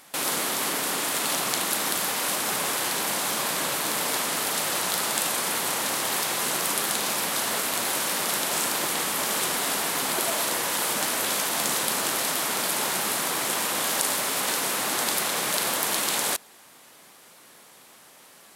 BRUNIER Lucas 2016 2017 pluieloop
I recorded on my balcony the rain in my street. After, on Fl Stduio, i made a loop with automation envelope for keep an constancy.
C’est un groupe nodal continu pouvant être utilisé en loop. Le timbre harmonique est brillant.
Il y’a plusieurs couches de sons. Un bruit en fond continue et devant des bruits scintillants plus impulsifs.
Il n’y a pas vraiment de dynamise dans ce son, son intensité est la même tout le long.
Le son, a été compressé et un équaliseur a été utilisé pour amplifié les hautes fréquences afin de pouvoir mieux ressentir le timbre cassant et croustillant.